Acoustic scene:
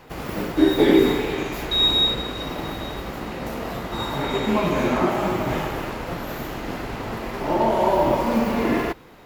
subway station